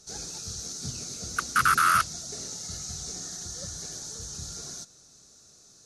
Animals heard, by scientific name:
Magicicada neotredecim